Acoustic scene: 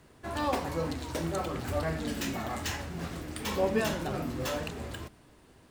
restaurant